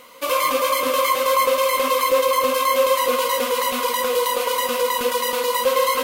Live Trance Synth 05
arp, live, melody, sequenced, synths, trance